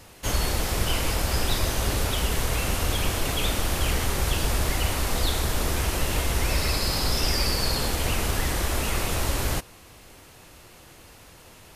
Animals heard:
Black-headed Grosbeak, Hermit Warbler, Orange-crowned Warbler